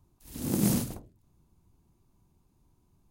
The sound of a microphone being dragged across a glossy poster on top of textured wallpaper.